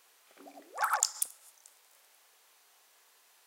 Water sound collection
wet, water, drip, hit